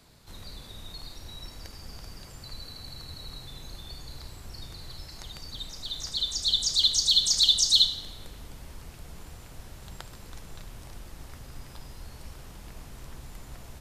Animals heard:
Black-throated Green Warbler, Cedar Waxwing, Ovenbird, Winter Wren